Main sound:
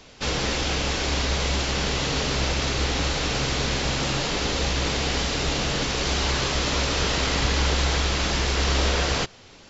fan